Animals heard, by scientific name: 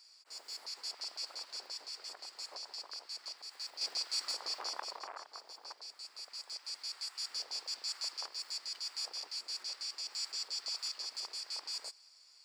Cicada orni